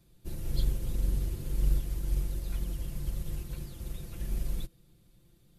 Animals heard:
Erckel's Francolin, Eurasian Skylark, Hawaii Amakihi, Warbling White-eye